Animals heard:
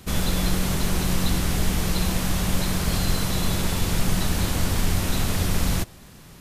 Black-capped Chickadee, Ovenbird, Red Crossbill